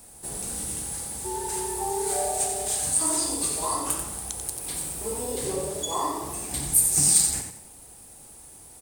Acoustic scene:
elevator